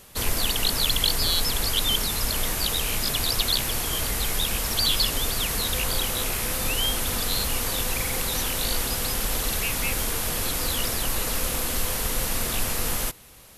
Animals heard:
Eurasian Skylark